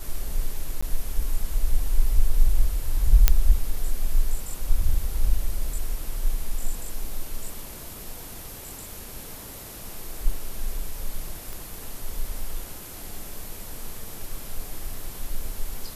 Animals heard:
White-crowned Sparrow